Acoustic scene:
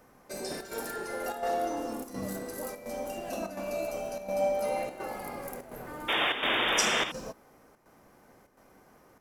subway station